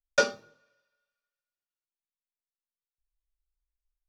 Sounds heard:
cowbell, bell